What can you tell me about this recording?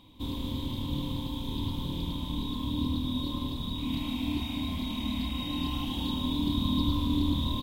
Fubraculator: Another machine used to make transportation pods for the SynGlybits!